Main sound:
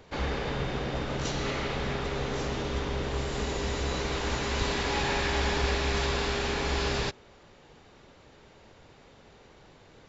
fan